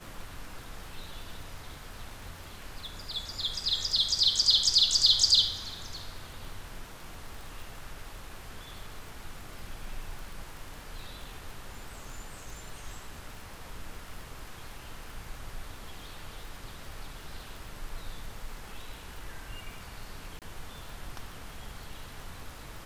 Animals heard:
Blackburnian Warbler, Ovenbird, Red-eyed Vireo, Wood Thrush